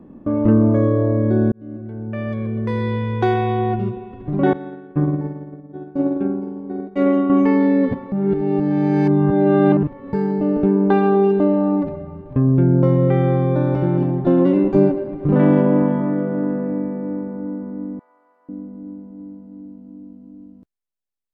This is electroguitar composition, etude, where i played light open-chords. Record in Cubase, through "presonus inspire 1394", whith using reverb (Electro-Harmonix holy grail plus)guitar pedal. Melodical.
Chords, clean, echo, electric-guitar, electroguitar, Etude, experimental, melodic, melodical, music, reverb, reverberation, sample, song